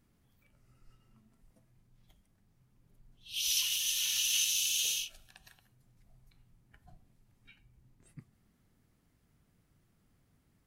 paisaje-sonoro-uem-SHbiblioteca
El bibliotecario exige silencio.